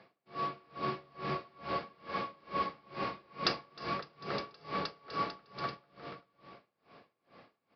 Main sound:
valve